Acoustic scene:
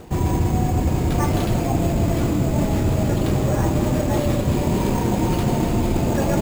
subway station